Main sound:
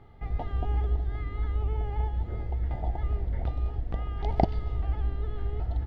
mosquito